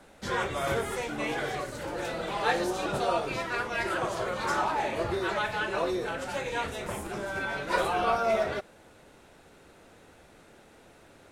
Bar restaurant closing, chatter, glasses, walla, medium adult murmur
New York City nightclub after closing at 4am, crowd walla, bouncers, kitchen staff
glasses, medium, closing, chatter, walla, Bar, murmur, talking, crowd, people, restaurant, adult